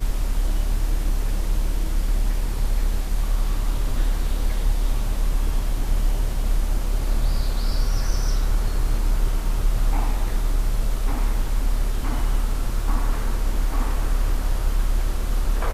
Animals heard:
Northern Parula, Ovenbird